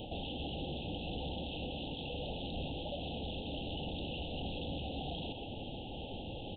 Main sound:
pump